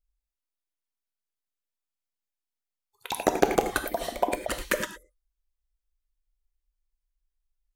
Quick flopping of a tongue outside a mouth. Done to make a scary effect in a nightmare where someone's starting to have white eyes and moves its tongue incontrollably.
Recording by Víctor González.
clapping, rapid, Tongue, flicker